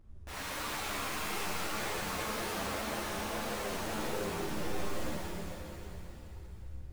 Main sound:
piano